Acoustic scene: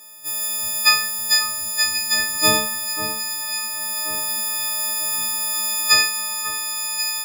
kitchen